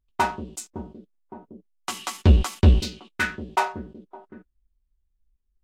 electro drum (80bpm)
an drum kick with a little distortion and high hat.made in ableton.
electro, drum